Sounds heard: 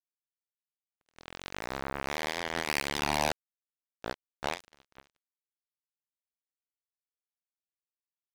motorcycle, motor vehicle (road), vehicle